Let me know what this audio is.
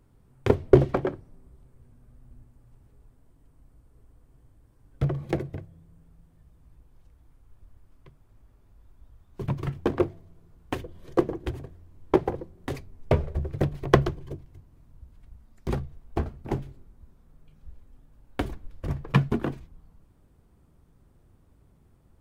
BOXES FALLING
Various instances of a box dropping and rolling a short distance.
created by needle media/A. Fitzwater 2017